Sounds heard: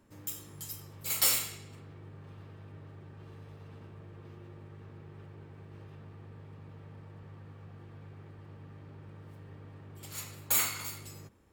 cutlery dishes, microwave